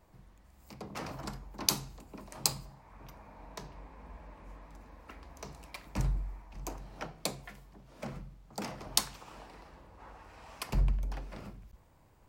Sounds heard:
window open close